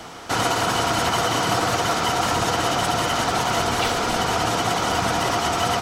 Vintage Cadillac Turn On Off Engine
cadillac, engine, vintage